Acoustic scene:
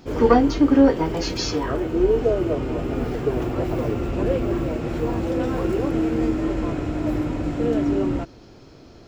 subway